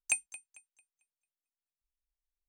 Picked Coin Echo
accomplishment, accurate, acquired, alert, bonus, coin, collected, correct, happy, item, level, notification, points, positive, reward, score, selected, success, up, victory, win